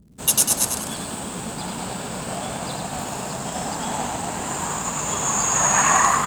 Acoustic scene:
park